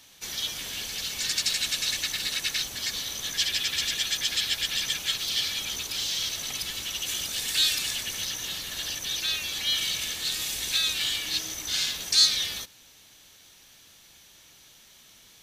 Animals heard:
Egyptian Goose